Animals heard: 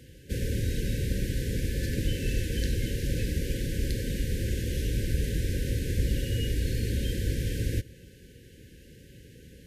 Hermit Thrush